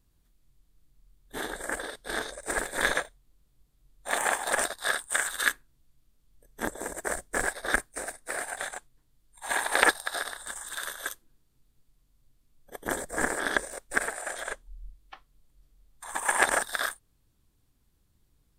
Frottement de deux pierres.
Rubbing of 2 stones.